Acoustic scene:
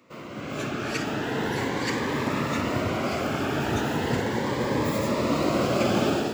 street